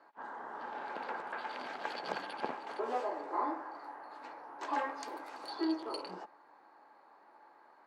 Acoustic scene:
elevator